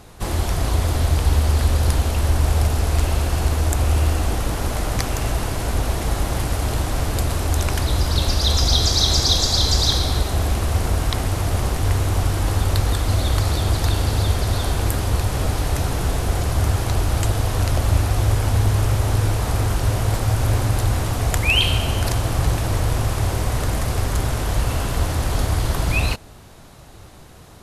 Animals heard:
Great Crested Flycatcher, Ovenbird